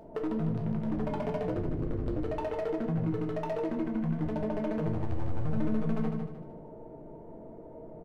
Mini Sequence FM
A Fast Sequence on a doepfer modular
FM -> VCA -> Waveshaping -> lopass gate
Spring Reverb
Bell, doepfer, FM, Modular, Noise, noodle, sequence, Synth, synthesis, Synthetic, Synthetizer, west-coast-synthesis